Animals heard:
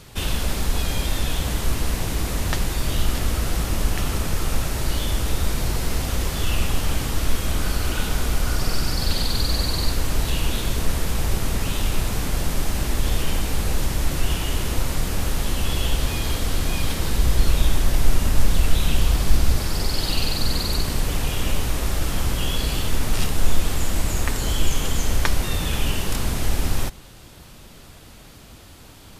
American Crow, Black-and-white Warbler, Blue Jay, Pine Warbler, Red-eyed Vireo